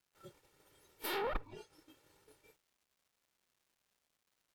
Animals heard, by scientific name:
Poecilimon sanctipauli